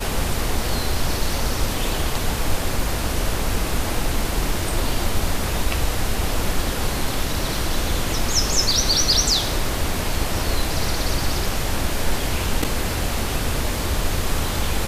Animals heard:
Black-throated Blue Warbler, Chestnut-sided Warbler, Eastern Wood pewee, Ovenbird